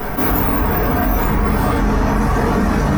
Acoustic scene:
street